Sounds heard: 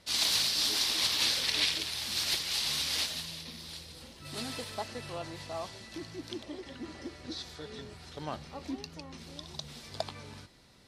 singing, human voice